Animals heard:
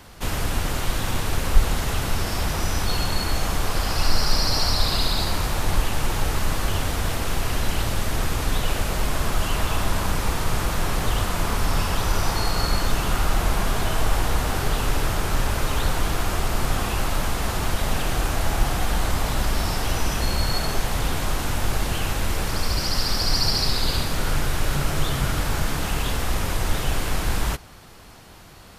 Black-throated Green Warbler, Pine Warbler, Red-eyed Vireo